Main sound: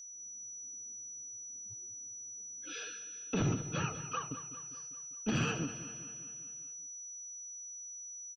cough